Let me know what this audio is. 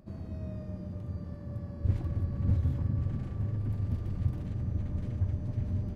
Embraer 175: Approach and Landing
Embraer 175 initial descent, runway approach, landing and taxiing. Engines cut out at 7:20. Plane lands at 7:23.
plane, engines, buzz, wheels, land, anding, impact, descent, approach, taxiing, airliner, airplane, rumble, jet, embraer, taxi